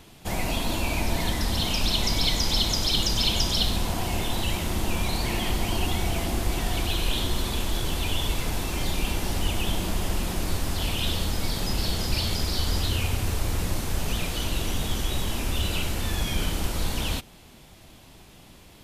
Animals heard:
Blue Jay, Ovenbird, Red-eyed Vireo, Rose-breasted Grosbeak, Veery